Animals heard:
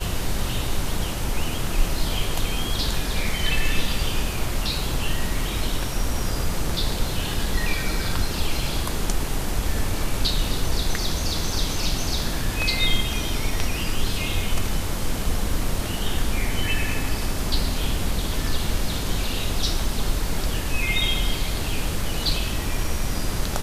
Black-throated Green Warbler, Eastern Wood pewee, Ovenbird, Red-eyed Vireo, Rose-breasted Grosbeak, Scarlet Tanager, Wood Thrush